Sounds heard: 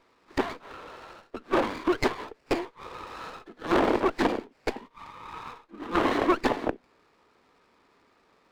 cough, respiratory sounds